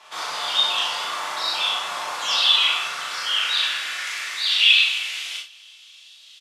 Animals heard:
Ovenbird, Red-eyed Vireo